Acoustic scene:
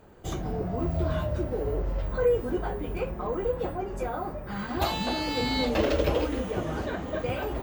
bus